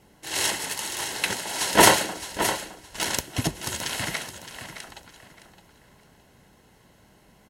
Rummaging through paper
rumble, rummage, clatter